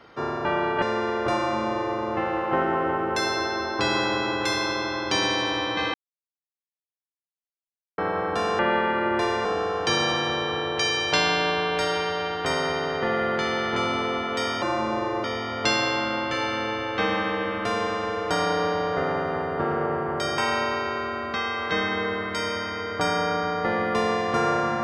America The Beautiful (Maas-Rowe Digital Carillon Player)
Here is the final Maas-Rowe DCP Song. America The Beautiful. This song is pretty good as well, and sounds beautiful on these chimes. I hope you've enjoyed these beautiful church bell songs. Oh, and stay tuned in December, because I have one more song from the DCP that I will be uploading. It's a Christmas song, so I want to wait until December to upload it. So be sure to follow me and check back for when I post it. Hope you guys are doing well, and I'll talk to you all soon. Bye :)
Carillon-Chimes, Church-Bells